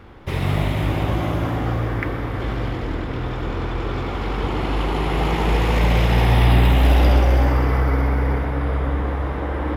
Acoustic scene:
street